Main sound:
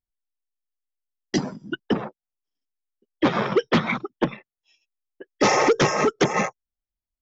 cough